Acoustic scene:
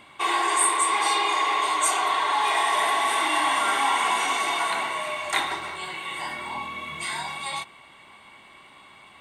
subway